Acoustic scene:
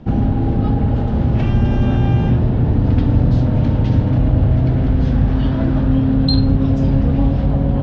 bus